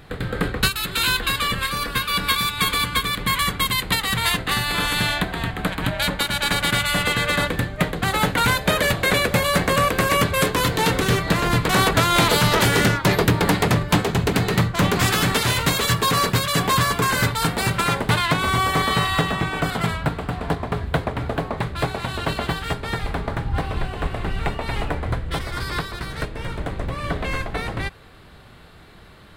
Embankment, walking across Waterloo Bridge
ambiance, background-sound, ambient, field-recording, city, soundscape, general-noise, ambience, atmosphere, london